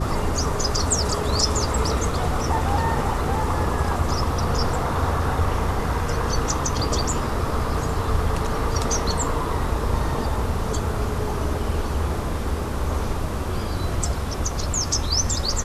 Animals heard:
Rufous-capped Warbler